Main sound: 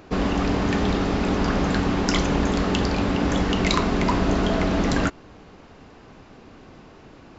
pump